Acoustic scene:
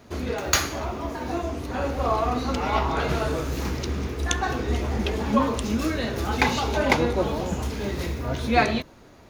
restaurant